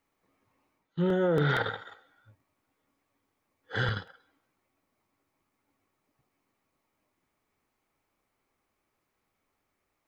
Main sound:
sigh